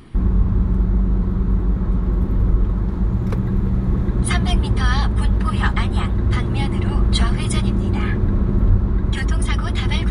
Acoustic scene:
car